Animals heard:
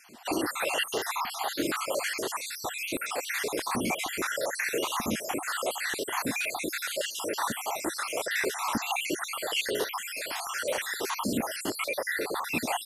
Great Crested Flycatcher, Veery